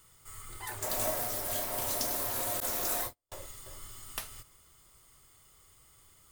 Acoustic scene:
kitchen